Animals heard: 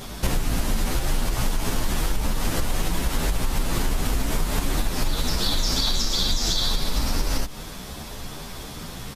Black-throated Blue Warbler, Ovenbird